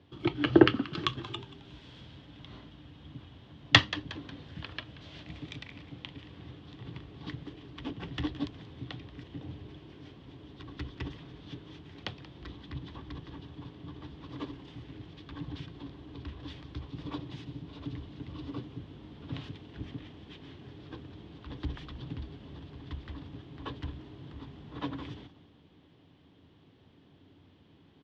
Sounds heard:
light switch